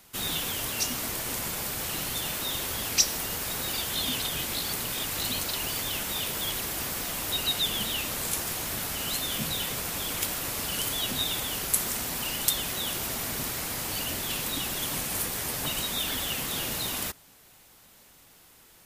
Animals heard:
Green-winged Pytilia